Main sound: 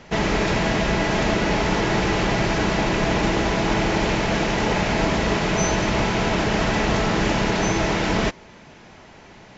fan